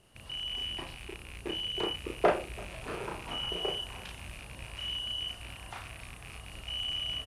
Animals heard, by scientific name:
Oecanthus pellucens